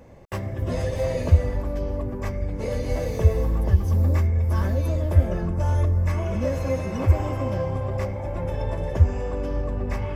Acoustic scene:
car